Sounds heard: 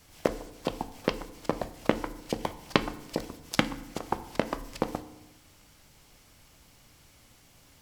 run